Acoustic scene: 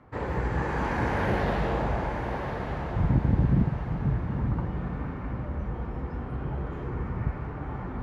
street